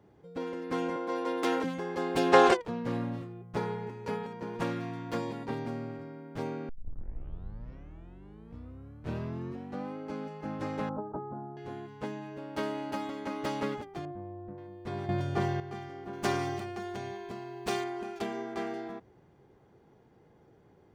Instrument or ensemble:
acoustic guitar